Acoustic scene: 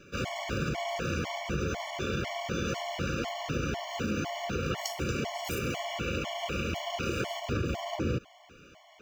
subway